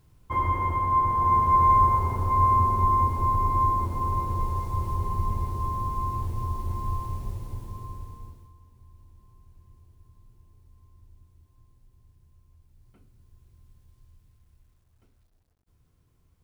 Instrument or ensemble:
grand piano